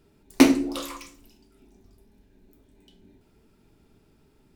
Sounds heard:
splash and splatter, liquid